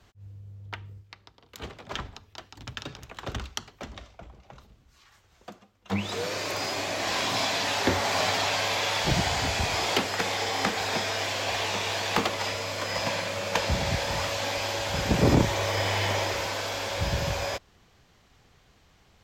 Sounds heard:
vacuum cleaner, window open close